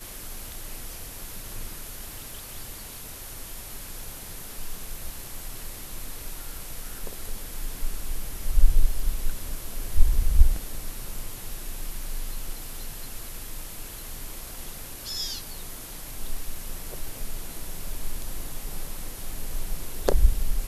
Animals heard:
Hawaii Amakihi